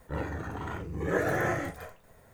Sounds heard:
growling, dog, domestic animals and pets, animal